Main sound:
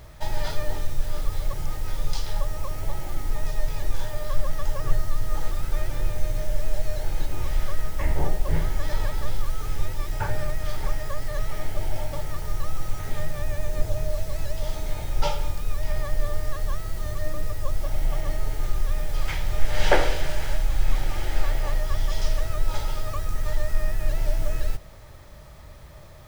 mosquito